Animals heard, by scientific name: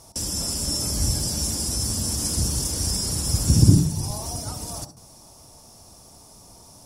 Thopha saccata